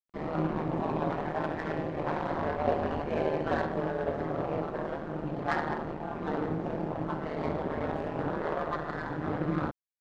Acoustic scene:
crowded indoor